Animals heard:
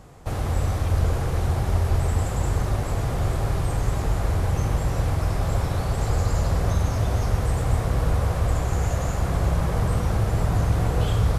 Black-capped Chickadee, Blue Jay